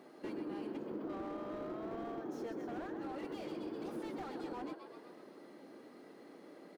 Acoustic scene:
car